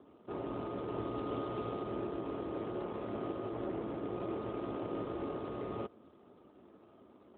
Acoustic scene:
elevator